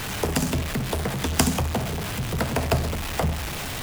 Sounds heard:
keyboard typing